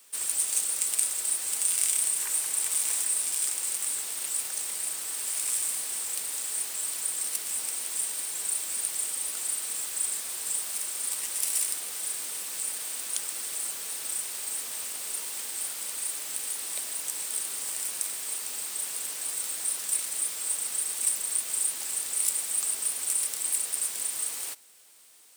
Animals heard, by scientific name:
Poecilimon affinis